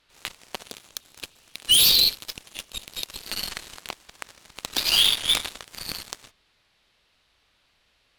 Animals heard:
Iiwi